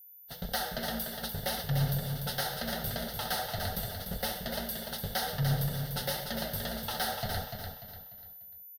Made in FL 10 using FPC kit